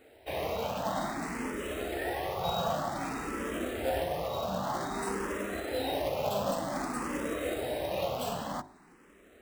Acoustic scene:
subway station